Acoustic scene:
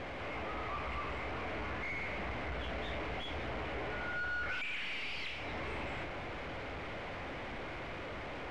park